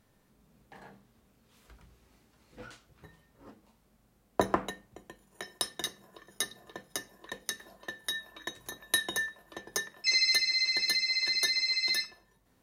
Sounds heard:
cutlery dishes, phone ringing